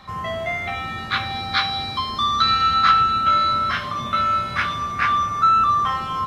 Ice Cream Man
An Ice Cream Truck driving through the neighborhood with it's music playing to attract the attention of children.